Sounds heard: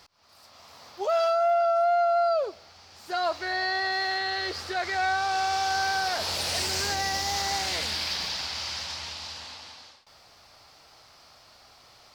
yell, shout, human voice